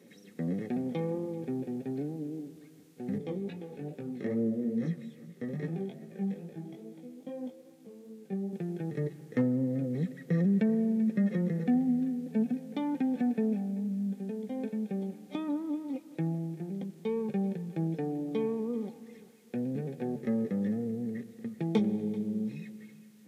doodling nonusb
Testing the DS-40 in various USB class settings to determine if the unit can work as a cheap USB interface. Various settings of mic sensitivity and USB setting. This is a comparison of using the unit to record direct from guitar processor output.